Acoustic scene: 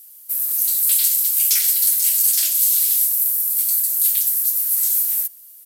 restroom